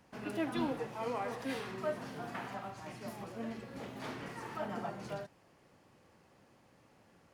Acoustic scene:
crowded indoor